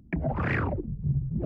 layered granular 06
Foley samples I recorded and then resampled in Camel Audio's Alchemy using additive and granular synthesis + further processing in Ableton Live & some external plugins.